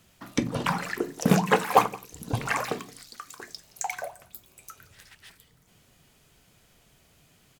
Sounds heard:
sink (filling or washing), domestic sounds and home sounds